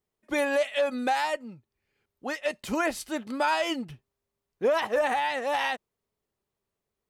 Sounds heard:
male speech and man speaking, yell, laughter, speech, human voice, shout